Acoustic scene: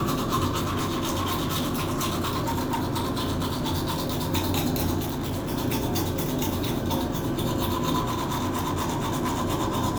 restroom